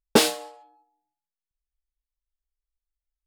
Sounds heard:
snare drum, drum, percussion, musical instrument, music